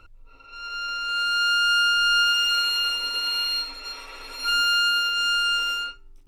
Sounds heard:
bowed string instrument, musical instrument, music